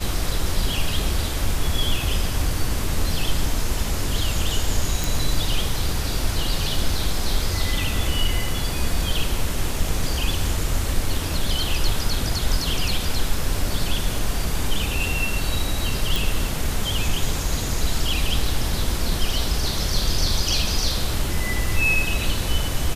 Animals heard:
Hermit Thrush, Ovenbird, Red-eyed Vireo